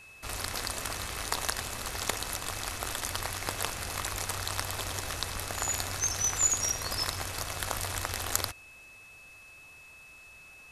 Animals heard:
Brown Creeper